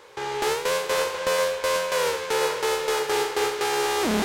Synth Loop 9
Synth stabs from a sound design session intended for a techno release.
sample, electronic, design, sound, synth, techno, music, loop, experimental, line, stab, pack, oneshot